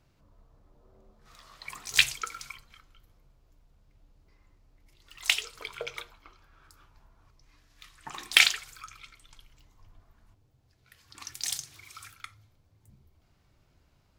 A series of lightly splashing water in my face. Starts with a small amount of water cupped in my hand and then applying it on my face over a sink. This was a single long clip with me refilling my hands but I chopped all that out leaving only the splashes for the most part